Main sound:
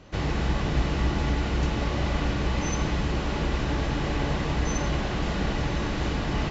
fan